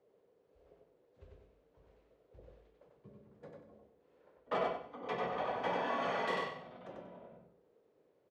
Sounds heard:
cutlery dishes, footsteps, wardrobe drawer open close